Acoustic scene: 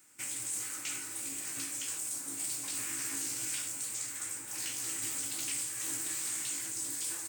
restroom